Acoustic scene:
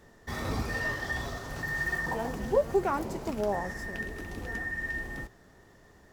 subway